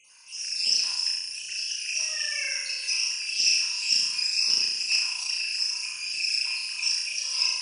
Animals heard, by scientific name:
Dendropsophus minutus, Dendropsophus nanus, Leptodactylus podicipinus, Physalaemus albonotatus, Scinax fuscovarius